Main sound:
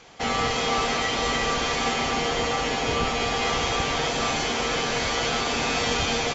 fan